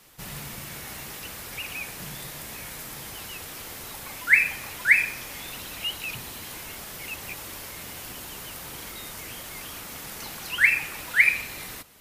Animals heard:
Slate-colored Boubou